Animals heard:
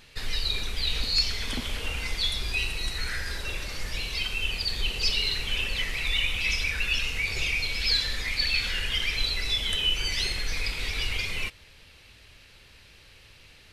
Apapane, Iiwi, Omao, Red-billed Leiothrix